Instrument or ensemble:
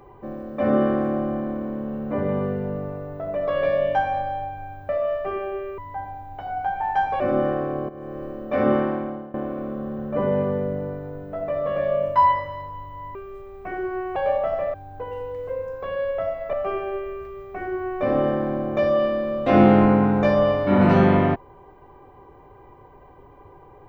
solo piano